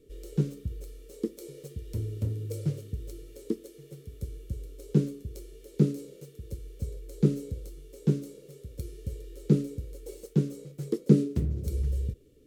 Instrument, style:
drum kit, afrocuban